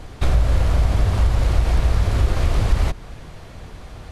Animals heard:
Red-winged Blackbird